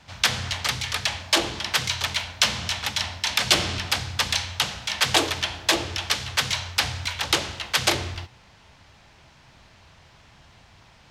Action Percussion Ensemble Inspired from The Video Game "Tom Clancy's The Division".